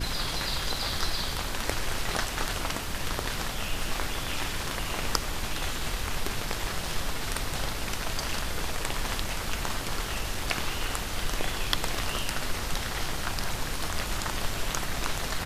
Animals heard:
American Robin, Ovenbird